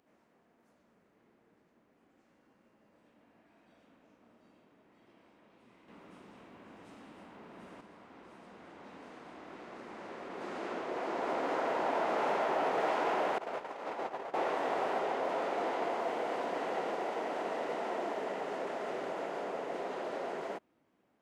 Subway Pass Train
train, city, undergroud, platform, subway, new-york, field-recording, loud, nyc, passing